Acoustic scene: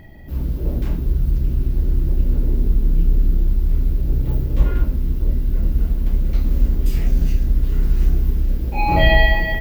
elevator